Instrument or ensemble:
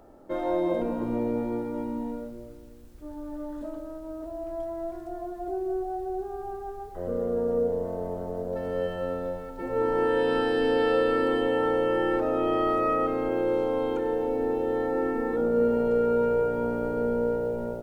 wind octet